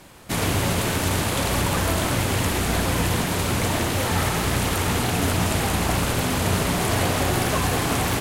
0374 Fish market 2
Fish tank and people talking in the background at Noryangjin Fish Market.
20120718